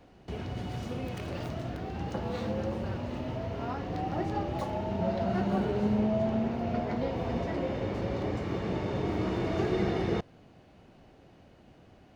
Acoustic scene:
subway